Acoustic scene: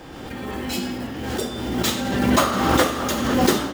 cafe